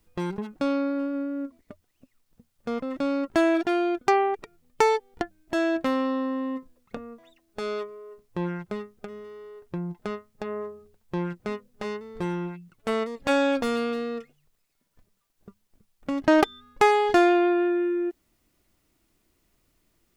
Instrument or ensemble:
acoustic guitar